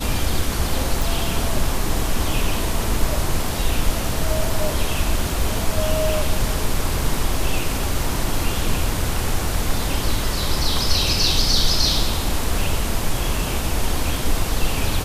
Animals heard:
Ovenbird, Red-eyed Vireo